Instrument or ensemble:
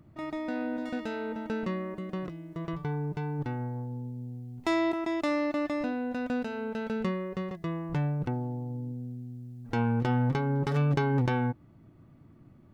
acoustic guitar